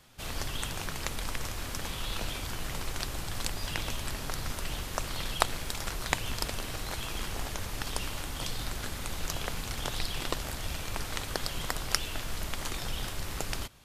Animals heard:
Red-eyed Vireo